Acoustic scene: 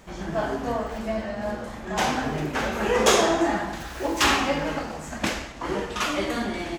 crowded indoor